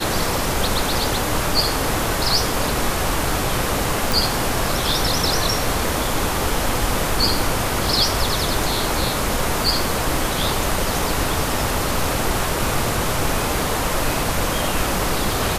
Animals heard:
Dusky Flycatcher, Fox Sparrow, MacGillivray's Warbler, Red-breasted Nuthatch